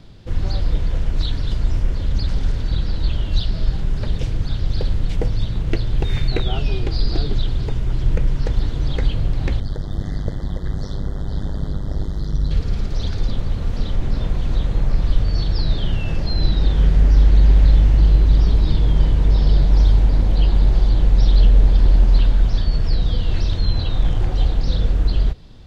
Maria Elena plaza at noon
Ambient recording in the central plaza of Maria Elena, Antofagasta, Chile. Lots of birds chirping, some traffic in the background, some locals talking.
Recorded on a MixPre6 with LOM Uši Pro microphones.
traffic, chirping, cars, trucks, birds, ambience, people